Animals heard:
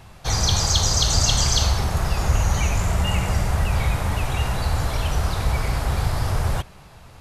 Gray Catbird, Northern Cardinal, Ovenbird